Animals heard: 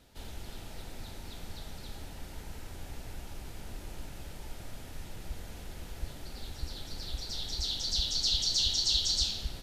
Ovenbird, Ruffed Grouse